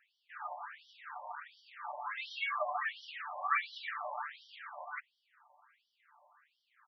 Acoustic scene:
park